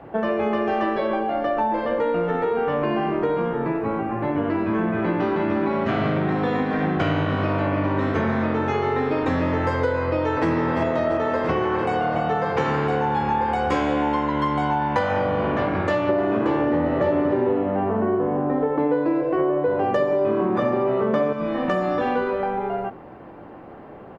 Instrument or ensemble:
solo piano